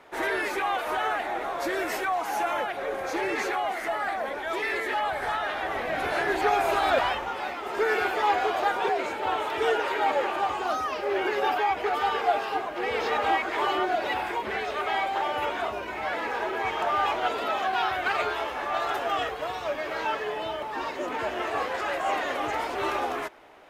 Recorded with a brandless voice recorder & edited the best parts together.
protest, shouting, riot, corona, fieldrecording, UK, covid1984, political, lockdown, demonstration